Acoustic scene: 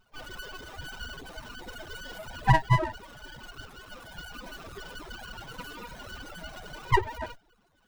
kitchen